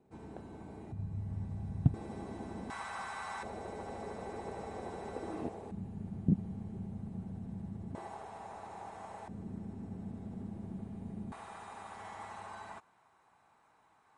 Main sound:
washing machine